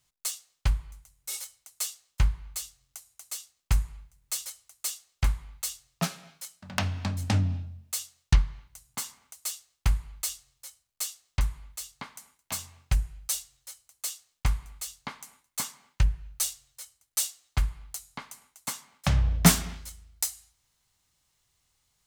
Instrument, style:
drum kit, reggae